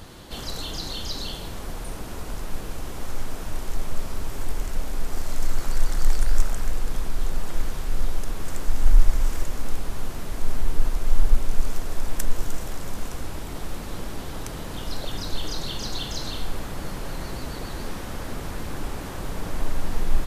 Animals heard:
Black-throated Blue Warbler, Ovenbird